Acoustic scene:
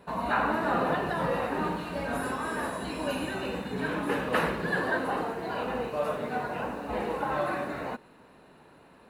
cafe